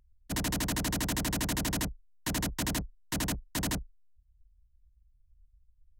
Automatic weapon firing
The sound of an automatic weapon being fired, perhaps suitable for a videogame. Created using the Willhelm Scream as source material and distorting the life out of it.
automatic, burst, effect, firing, game, gun, shooting, videogame, weapon